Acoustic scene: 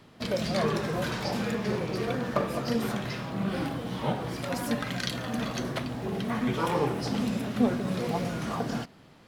crowded indoor